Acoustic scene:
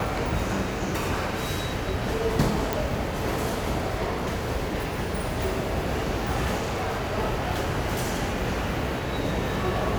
subway station